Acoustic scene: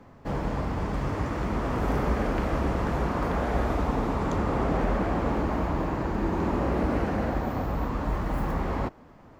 street